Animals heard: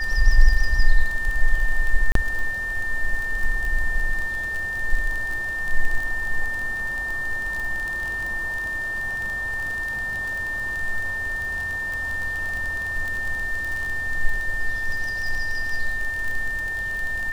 Blue-headed Vireo, Yellow-rumped Warbler